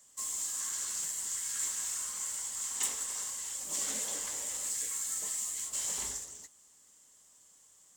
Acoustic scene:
kitchen